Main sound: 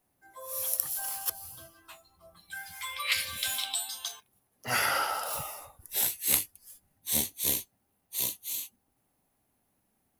sniff